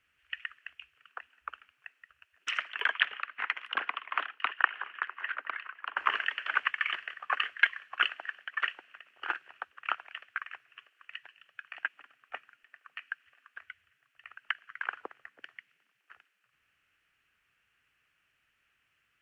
keyboard keys underwater
underwater recording of several computer keyboard keys hitting each-other.
OKM II Studio-> MD.